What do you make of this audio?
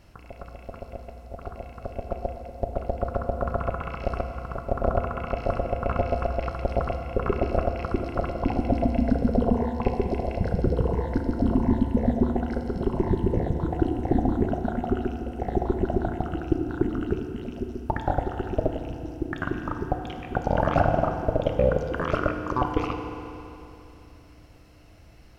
Playing some crazy sounds from a Nord Modular through some pitch shifters. The noise is created with a sample and hold unit running at audio frequencies.
sound-design, squelch, dribble